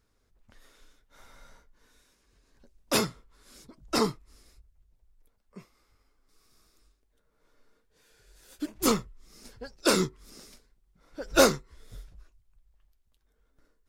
Fight Reaction Kick Sequence
Male 20 yo REACTIONs / Kick Sequence 2 and 3 kicks
fight, attack, Kick, agression, reaction